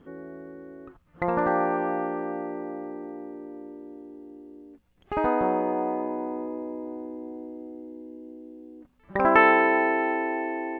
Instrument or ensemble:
electric guitar